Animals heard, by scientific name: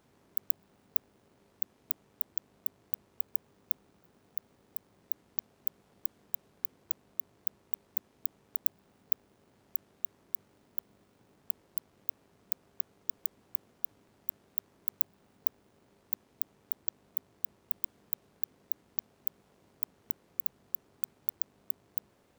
Cyrtaspis scutata